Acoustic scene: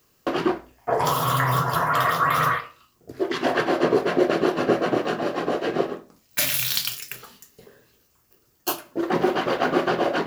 restroom